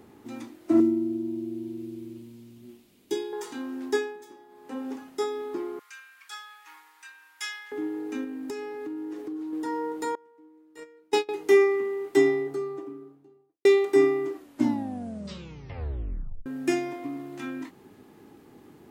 String Fingers
Uneek guitar experiments created by Andrew Thackray
Instrumental, strings